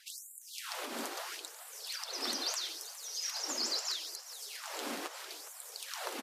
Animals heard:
Chestnut-sided Warbler